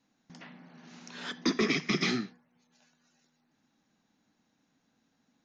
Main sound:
throat clearing